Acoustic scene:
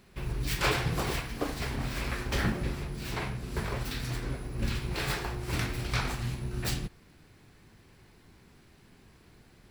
elevator